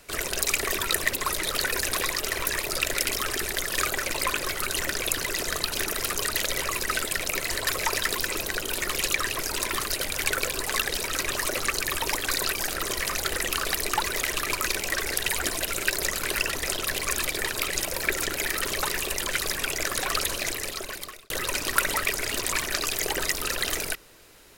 snow thawing
Recorded with zoom h1.
Very relaxing whitenoise loop.
water, loop, white-noise, zoom-h1, snow-thawing, ambiente, nature